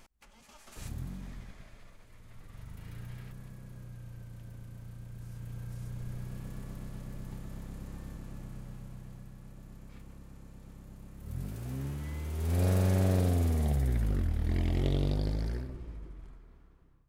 Auto motor arrancar/car start engine
Arranque de un auto Neón customizado
drive, motor, car, auto, engine, vehicle, start, automobile, arrancar